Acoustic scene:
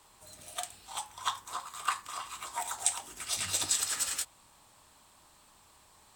restroom